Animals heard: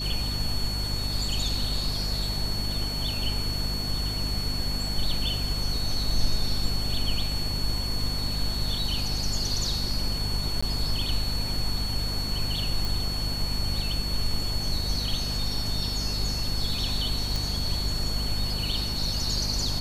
Black-capped Chickadee, Black-throated Blue Warbler, Chestnut-sided Warbler, Common Yellowthroat, Indigo Bunting, Red-eyed Vireo